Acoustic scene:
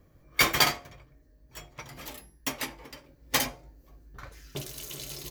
kitchen